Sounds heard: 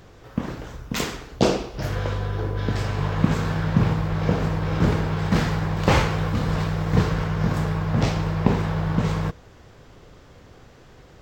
footsteps, microwave